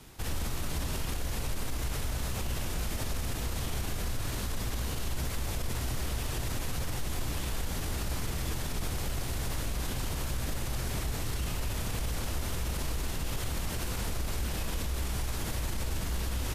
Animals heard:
Red-eyed Vireo